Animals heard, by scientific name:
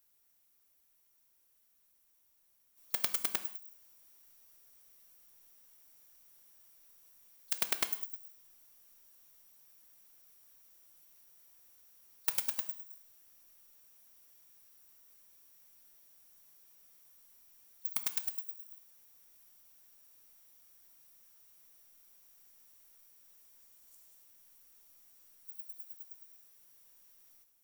Parnassiana coracis